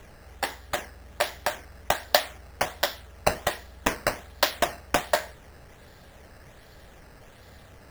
ducttapenoise two accelrando
The sound of two still packaged rolls of duct tape being hit together on the side of each roll. This sample is of a series
of beats, all of moderate pitch and has a fairly short decay. It is in
a kind of two pattern, similar to a dotted quarter note followed by an eigth note, with the dotted quarter accented. Through the series of beats there is a slight accelrando.
accelerando, rhythmic, tempo-change, percussive, rhythm, click, beat, duct-tape